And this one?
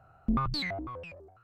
FX SH4
I recorded these sounds with my Korg Monotribe. I found it can produce some seriously awesome percussion sounds, most cool of them being kick drums.
fx, analog, sample-and-hold, percussion, monotribe